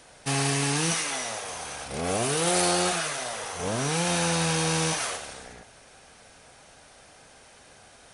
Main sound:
chainsaw